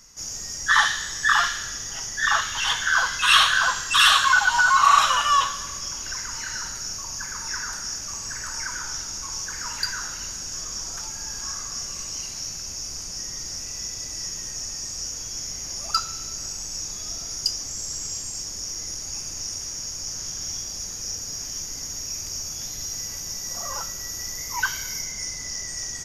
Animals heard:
Black-faced Antthrush, Mealy Parrot, Rufous-fronted Antthrush, Thrush-like Wren, White-rumped Sirystes